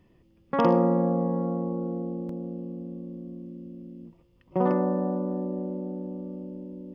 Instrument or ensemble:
electric guitar